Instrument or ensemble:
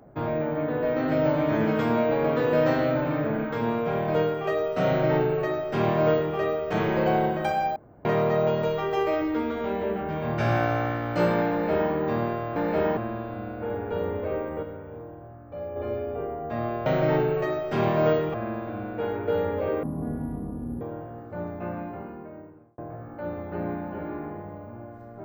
solo piano